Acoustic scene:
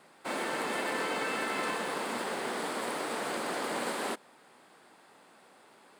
residential area